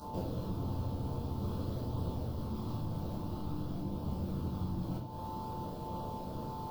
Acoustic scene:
residential area